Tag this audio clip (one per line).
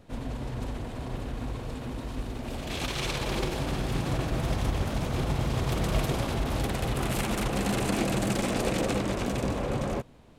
cleaning
clean
Car
washing
wash